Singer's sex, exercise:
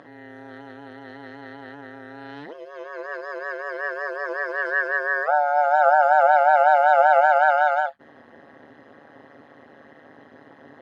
female, long tones